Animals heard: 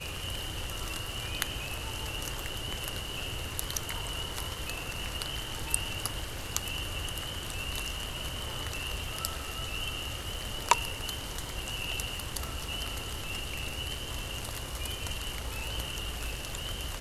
Canada Goose